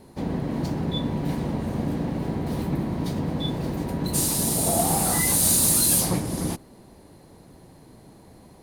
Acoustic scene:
bus